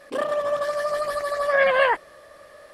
sonokids-omni-15
Part of my unfinished pack of sounds for Sonokids, me making some noise with my mouth while shaking my head really fast. Total nonsense.
male, voice, sonokids, mouth